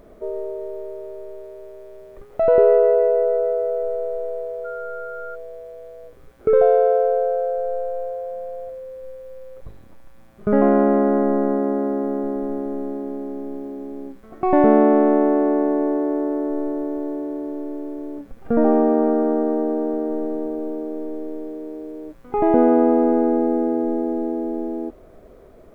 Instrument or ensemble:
electric guitar